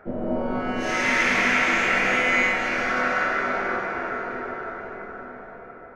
Horror Cinema 9 2014
Using Fluid V 1.5 as a sampler adding enveloped sine and saw waves. Was then later processed with Absynth 5.
Ambient, Atmosphere, Creepy, Dark, Digital, Film, Horror, Indie, Scary, SFX, Transition